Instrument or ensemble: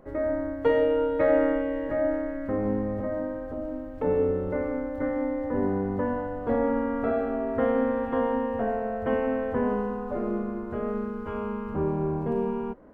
solo piano